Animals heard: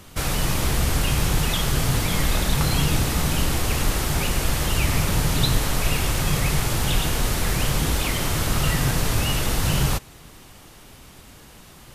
American Robin